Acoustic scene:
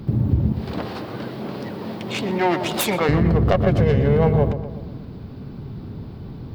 car